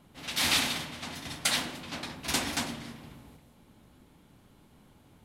Scrap Metal Rummaging
Bang, Boom, Crash, Friction, Hit, Impact, Metal, Plastic, Smash, Steel, Tool, Tools